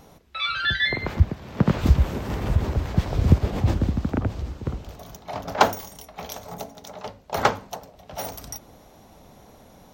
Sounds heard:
bell ringing, door open close, keychain